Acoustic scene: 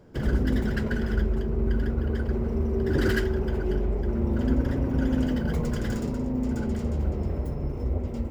bus